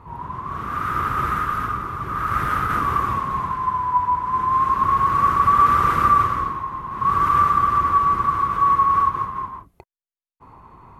Wind Arctic Storm Breeze-015
Winter is coming and so i created some cold winterbreeze sounds. It's getting cold in here!
Arctic, Breeze, Storm, Wind, Cold, Windy